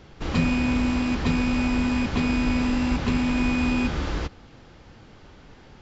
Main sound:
slide rail